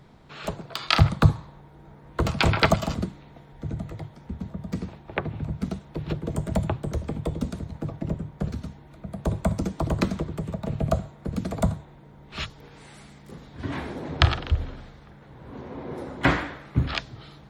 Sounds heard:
keyboard typing, wardrobe drawer open close